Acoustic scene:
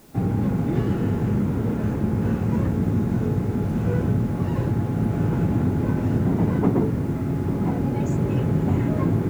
subway